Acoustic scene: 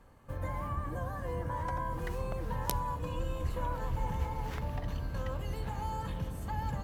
car